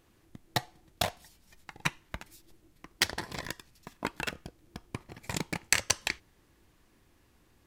Plastic Scratching Plastic
Pieces of plastic disks scratching each other.
Recorded with a Zoom H2. Edited with Audacity.
Plaintext:
HTML: